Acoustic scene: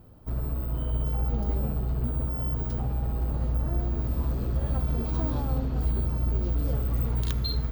bus